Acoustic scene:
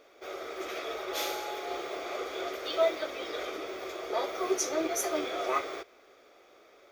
bus